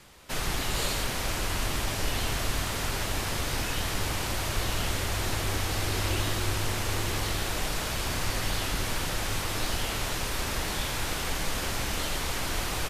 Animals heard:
Red-eyed Vireo